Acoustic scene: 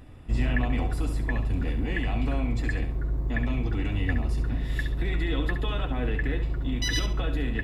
car